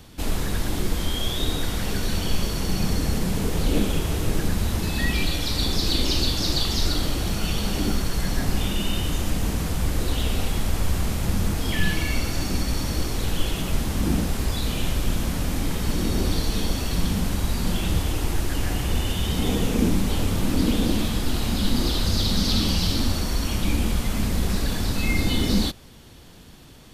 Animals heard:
Dark-eyed Junco, Eastern Wood pewee, Ovenbird, Red-eyed Vireo, Wood Thrush